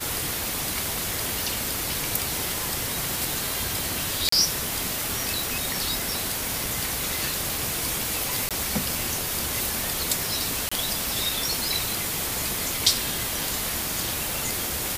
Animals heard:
Baglafecht Weaver